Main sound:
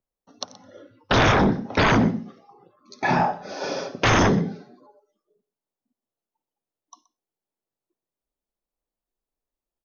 throat clearing